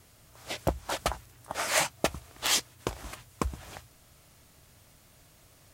footstep concrete walking running scuff clean concrete dry hard-001
clean, concrete, dry, footstep, hard, running, scuff, step, stone, walking